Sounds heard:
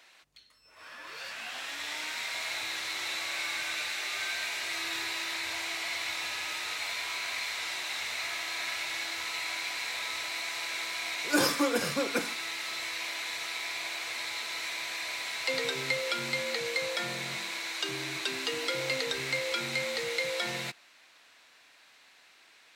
phone ringing, vacuum cleaner